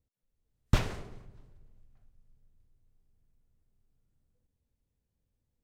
The sound of kicking the wall inside a small metal shed.
Recorded using the Zoom H6 XY module.